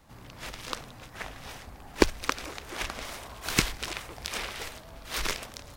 09 Footsteps on leaves; faster pacing; open space; near; nature
Faster pacing; open space; near; nature; birds; footsteps; leaves field-recording forest ambient
ambient, birds, Faster, field-recording, leaves, nature, near, open, pacing